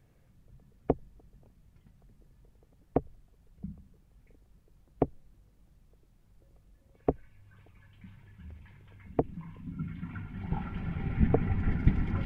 Alcantarillado ciego
Date: 08-10-2010
Time: 05:05 A.M.
At my feet in the ground there is a trapdoor to the sewer system. The total length of the microphone and the cable is 10 meters and 28 centimeters.
The entry to the sewer allows me to go down 3 meters [ more or less ], and there I find a hole where I slide the micro. After this operation I still have 3 meters of cable outside the little hole and I am a bit affraid because I don't know if there is water or something that can break the microphone, so I stop sliding it down.
I can't know what I listen now but I like it a lot.
The microphone used for this recording is a Rode NTG2 and in this occasion I lost the "cover" of it when I returned and recovered the cable and the micro up.
The location of this recording is : Terrassa, in Spain.
By the way, I love the interval of vibrations that start at 07':10"
city, clicks, dark, field-recording, obscure, sewer, underground, vibrations